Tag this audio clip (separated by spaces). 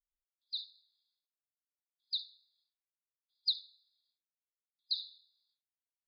stereo binaural